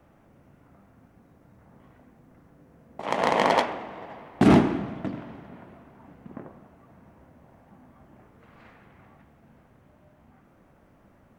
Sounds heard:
fireworks, explosion